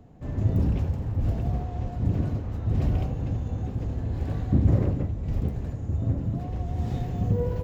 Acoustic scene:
bus